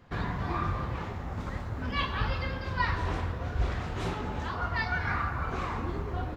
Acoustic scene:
residential area